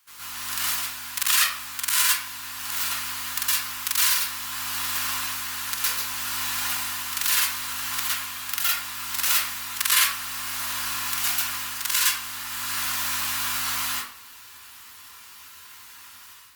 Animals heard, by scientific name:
Poecilimon zimmeri